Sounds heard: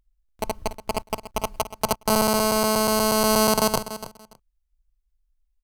telephone, alarm